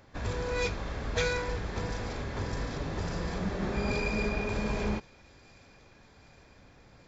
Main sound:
slide rail